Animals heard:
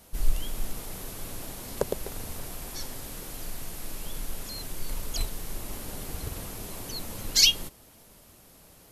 Hawaii Amakihi, House Finch, Warbling White-eye